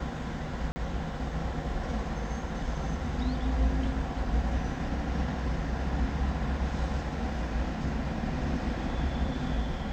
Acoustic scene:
residential area